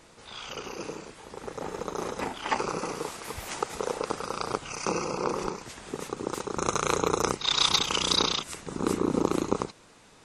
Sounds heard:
purr, cat, domestic animals and pets, animal